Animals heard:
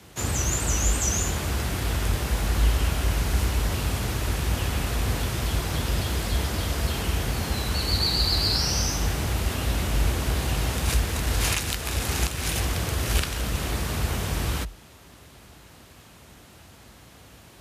Black-and-white Warbler, Black-throated Blue Warbler, Ovenbird